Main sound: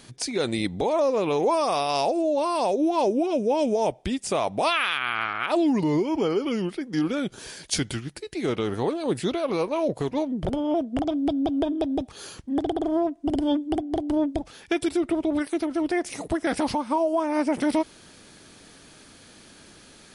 laughter